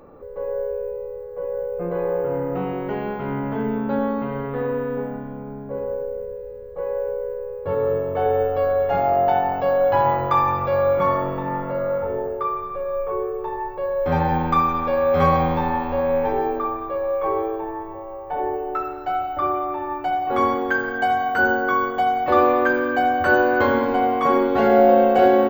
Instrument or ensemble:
solo piano